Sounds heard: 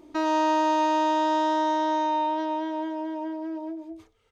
wind instrument and woodwind instrument, musical instrument, music